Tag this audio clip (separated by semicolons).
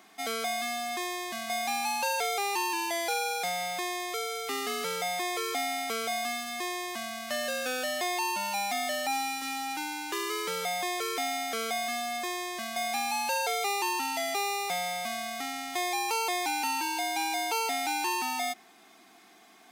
Ice; cream; chime